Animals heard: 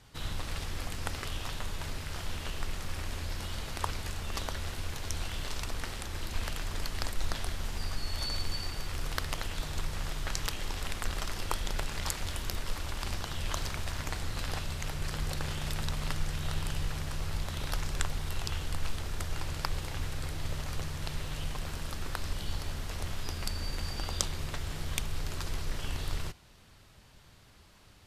Broad-winged Hawk, Red-eyed Vireo